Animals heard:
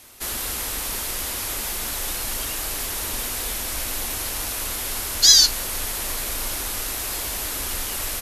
Hawaii Amakihi